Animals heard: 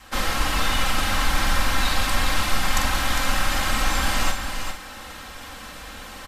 Blackburnian Warbler, Blue-headed Vireo, Wood Thrush